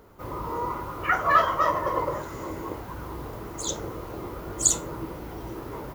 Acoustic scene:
park